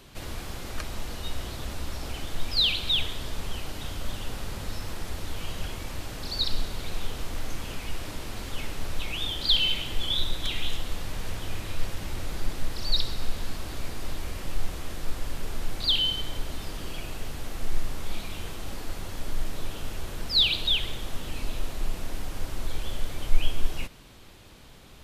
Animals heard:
Blue-headed Vireo, Scarlet Tanager